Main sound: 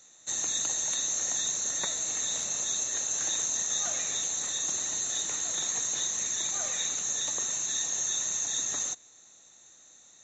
rain